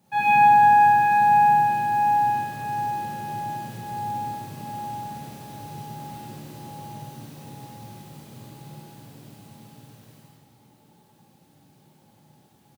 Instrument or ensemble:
grand piano